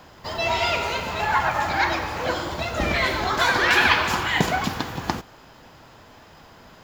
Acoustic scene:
park